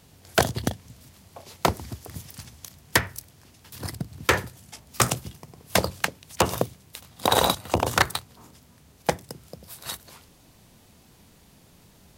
Feild-recording, Wind, Water, Fire, Earth.
Feild-recording, Fire